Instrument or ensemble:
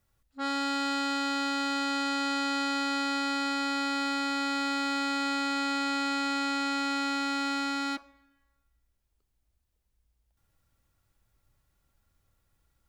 accordion